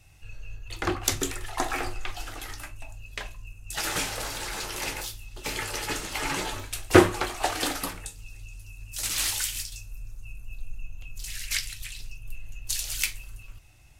Recorded in Bangkok, Chiang Mai, KaPhangan, Thathon, Mae Salong ... with a microphone on minidisc
machines, street, temples, thailand